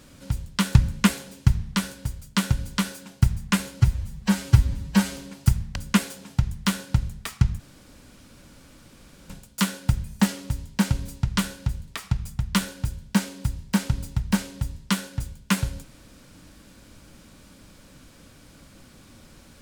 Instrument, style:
drum kit, rock